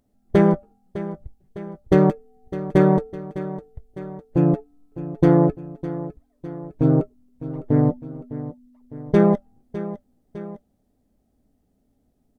Fretless jBass 8ttva squacks jam
recorded using Native Instruments AK-1 interface and Presonus Studio One v5 DAW.
playing some licks around twelfth frets
bass, fretless, jBass, licks